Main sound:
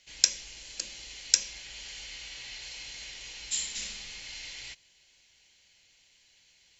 valve